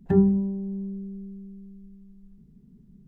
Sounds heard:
bowed string instrument, musical instrument, music